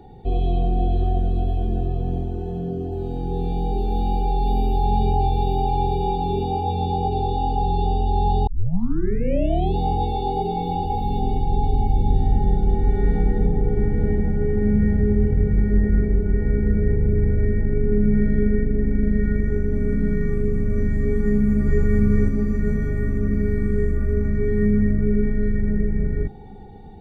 Massive Zebra Drone
A low, evolving drone with a minor second motif, synthesized in Zebra and Massive
massive, zebra, low, minor-second, deep, ambient, evolving, soundscape, drone, space